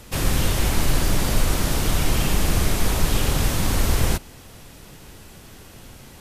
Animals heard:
Red-eyed Vireo